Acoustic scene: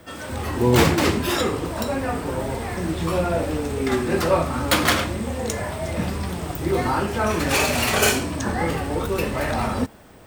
restaurant